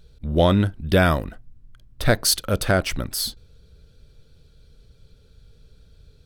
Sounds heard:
male speech and man speaking, speech, human voice